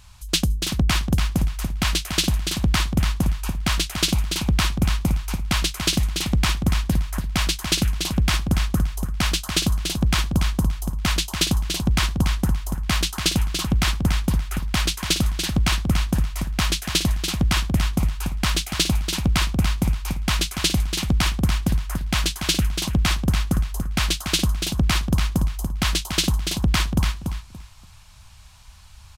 130bpm 808 breakloop LFO
Standard 808 kit with individual compression. LFO effects applied to the claps so the echoes move around the EQ frequencies. Loops perfectly at 130bpm, hope you enjoy.
130-bpm, 808, bass, beat, break, breakbeat, clun, dance, drum, drums, hard, lfo, loop, looper, percussion-loop, sequence, sub, techno, trance